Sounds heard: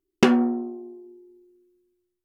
drum, percussion, musical instrument, music